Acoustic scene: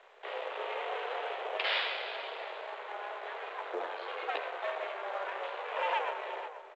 crowded indoor